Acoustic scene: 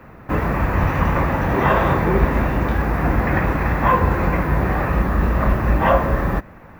residential area